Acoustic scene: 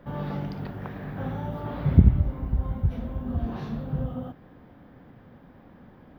cafe